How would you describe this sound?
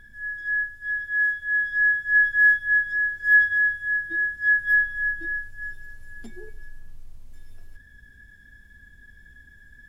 Crystal bowl Ab4 1
A slightly wet crystal bowl rubbed with my finger. Tuned in Ab4. Taça de cristal úmida esfregada com o dedo . Afinada em Ab4